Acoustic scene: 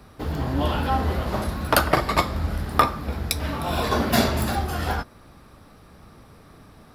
restaurant